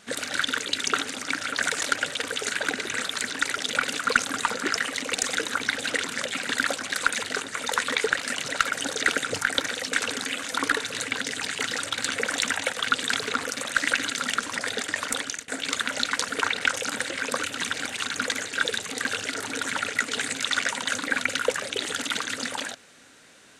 River Flow Loop
ambient, babbling, bubbling, flowing, meditative, relaxation, relaxing, river, splash, stream, trickle, trickling